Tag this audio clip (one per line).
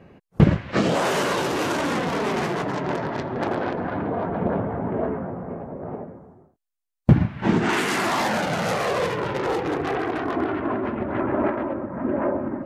Combat
Gun
Rocket